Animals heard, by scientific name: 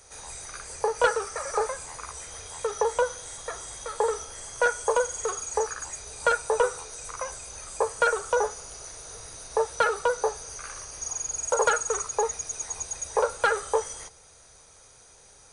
Boana faber, Phyllomedusa distincta